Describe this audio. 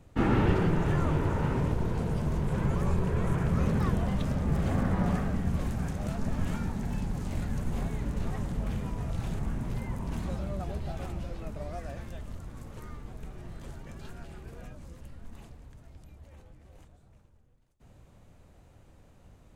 Aeroplane (on the street, with traffic and small crowd)
aeroplane, field-recording, transportation